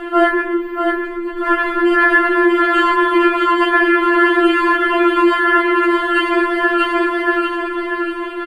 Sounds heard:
mechanisms